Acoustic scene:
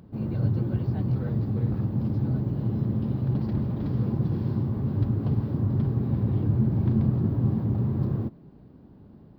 car